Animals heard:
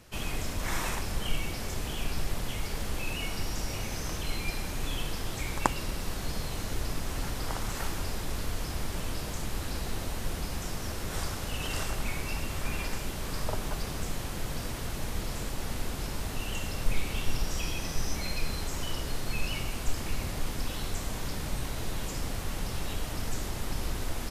American Robin, Black-throated Green Warbler